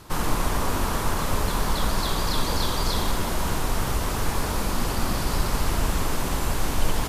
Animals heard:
Ovenbird, Pine Warbler